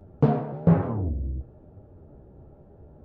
A short Timpani sting made with Logic Pro X.
sting, bass, music, drum, silly, short, transition, musical, comedic, cartoon, comical, funny, stab, melodic